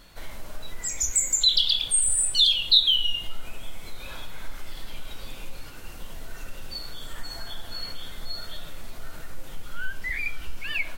Birds chirping in spring season audio effects realized with Tascam DR-40X